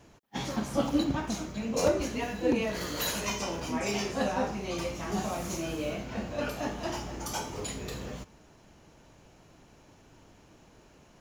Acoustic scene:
crowded indoor